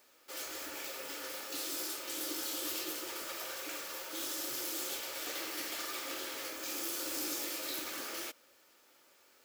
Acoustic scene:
restroom